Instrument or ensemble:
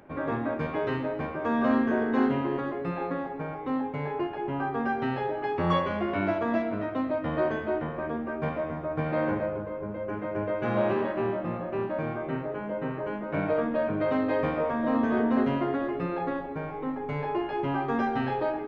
solo piano